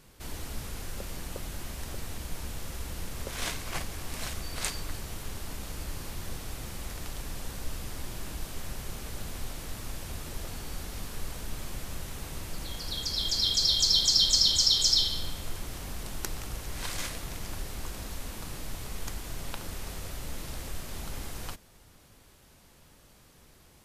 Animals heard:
Black-throated Green Warbler, Ovenbird